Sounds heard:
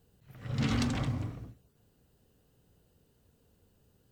drawer open or close, domestic sounds and home sounds